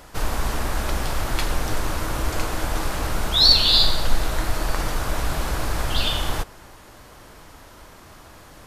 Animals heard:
Eastern Phoebe, Red-eyed Vireo